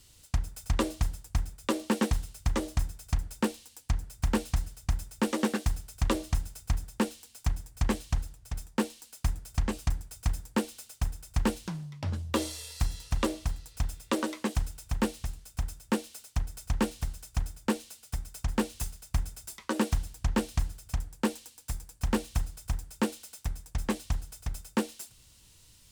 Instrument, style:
drum kit, rock